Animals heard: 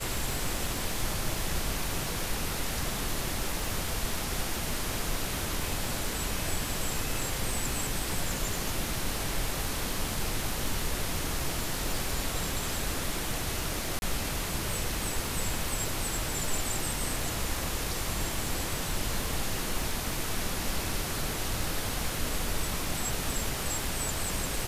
Golden-crowned Kinglet, Red-breasted Nuthatch